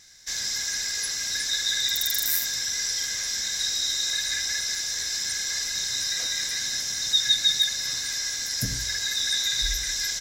Amazon jungle day crickets birds and frogs from boat on river great spread1
Amazon jungle day crickets birds and frogs from boat on river great spread
Amazon, birds, crickets, day, frogs, jungle